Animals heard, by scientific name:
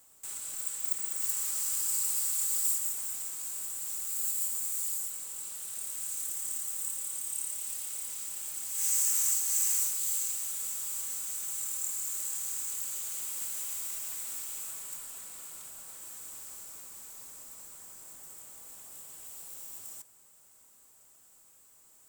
Metrioptera buyssoni